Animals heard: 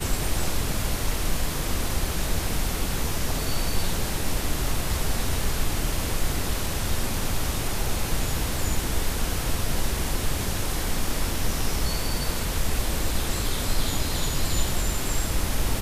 Black-and-white Warbler, Black-throated Green Warbler, Golden-crowned Kinglet, Ovenbird